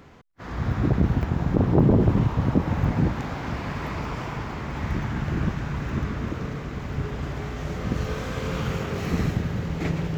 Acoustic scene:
street